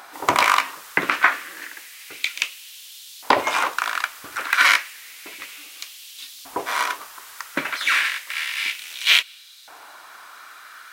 18 Footsteps on wood; present; near; second floor
Footsteps on wood; present; near; second floor
squeaky